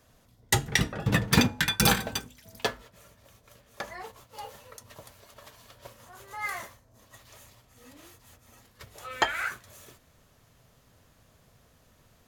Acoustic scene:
kitchen